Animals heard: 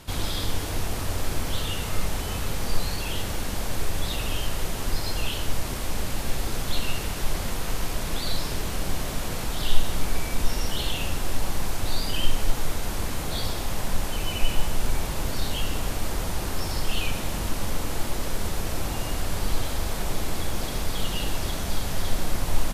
Hermit Thrush, Ovenbird, Red-eyed Vireo